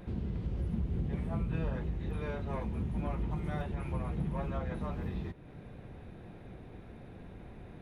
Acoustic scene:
subway